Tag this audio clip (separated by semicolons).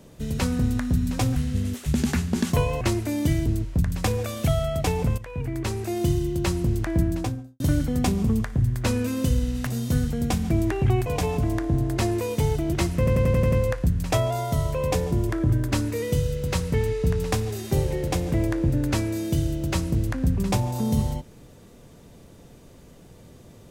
dorian; music; jazz; loop; 150bpm; korgGadget; D